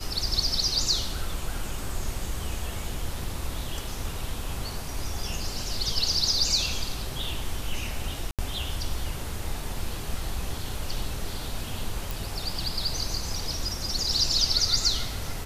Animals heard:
Black-and-white Warbler, Chestnut-sided Warbler, Ovenbird, Red-eyed Vireo, Scarlet Tanager, White-breasted Nuthatch